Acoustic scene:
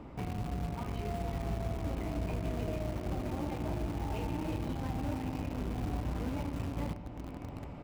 subway